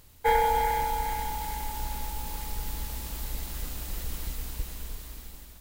PliersBottom3a-SM58-2ftAway-Pitch-1-Formant-4
I struck the bottom of a wire suspended 9 1/2-inch pressed steel commercial mixing bowl.
I struck the bowl's bottom with a pair of 8-inch Channellock steel pliers.
The audio was recorded through a Shure SM58 stage microphone, through a Roland VT-3 Voice Transformer into Audacity.
The main Pitch in the VT-3 were set down by approximately 20% of an octave.
The Formants on the VT-3 were set down by approximately 80% of an octave.
Detune, Formant, Pitch